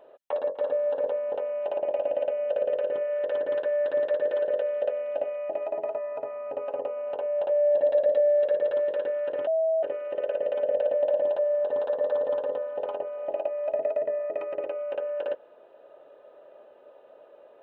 PIEDMONT NEW MEXICO
Electronics, Morse-Code, Science, Signal